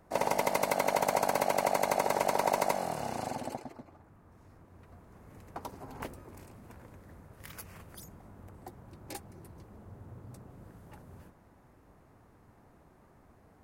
moped-start-go-return-stop
Derbi GPR 50 Racing w/ Metrakit Pro Race Kit.
Keys-start-engine sound-gas a little- drive off- turning 40 meters away- driving back- returning-more gas- engine purr- more gas- keys- stop